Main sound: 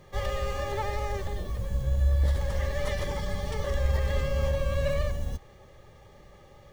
mosquito